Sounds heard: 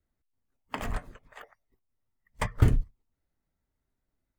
door, car, domestic sounds and home sounds, motor vehicle (road), vehicle